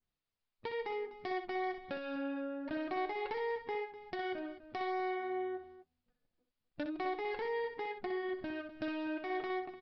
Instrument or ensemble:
acoustic guitar